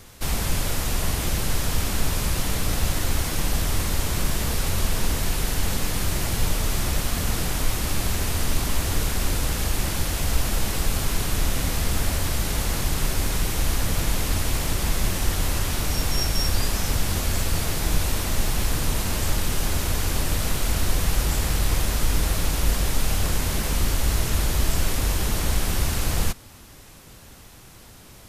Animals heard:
Black-throated Green Warbler